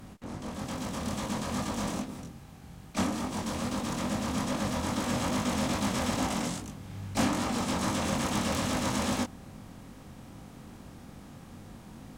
This is the start of my car old timer VW 1200 from 1963 Years. Recorded with the Shure microphone on the Akai recorder of the year 1991 in front of my garage